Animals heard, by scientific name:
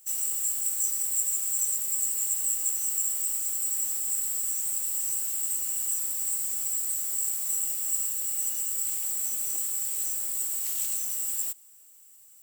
Helicocercus triguttatus